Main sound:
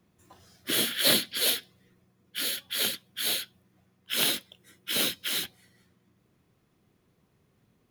sniff